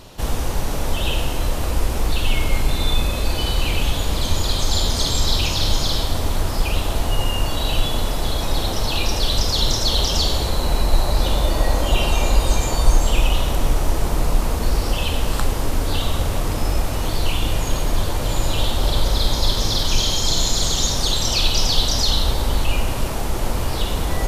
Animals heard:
Black-capped Chickadee, Blackburnian Warbler, Hermit Thrush, Ovenbird, Red-eyed Vireo, Winter Wren